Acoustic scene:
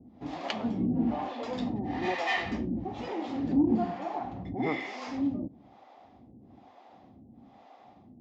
restaurant